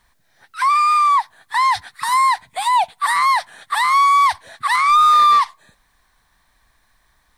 woman Yvonne screams painfully2
Yvonne screams painfully, torture-sounds
cry, scream